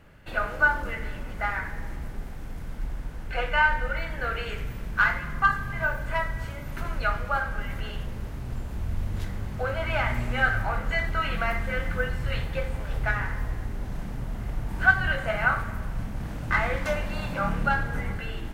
0087 Fish seller female and male
Fish seller female and male with a speaker. Traffic background
20120118